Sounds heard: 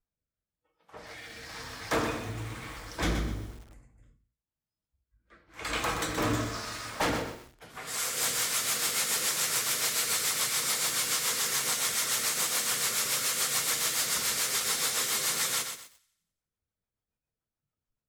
door open close, running water